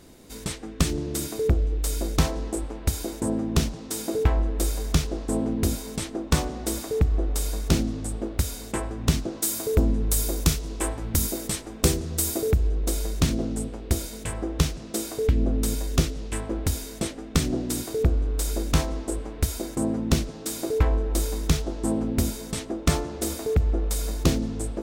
Electronic music track X1.